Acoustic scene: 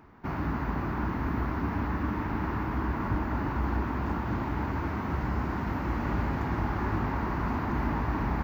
street